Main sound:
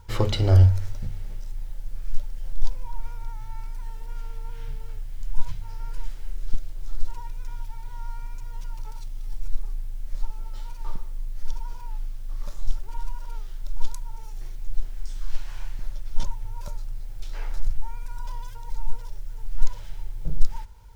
mosquito